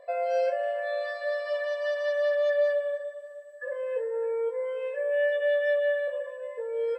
eagle feather
Another of my native american flute clips. This is a short clip I took from one of my original songs. It's just a few notes unlike the others that I have which are longer. This saves you having to write and ask although I do love to hear from people who have enjoyed my uploads here.
meditation, flute, sad, soothing, native, melody, american, indian, peaceful